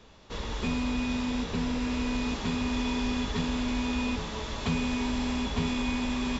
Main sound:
slide rail